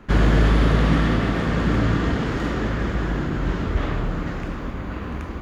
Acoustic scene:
residential area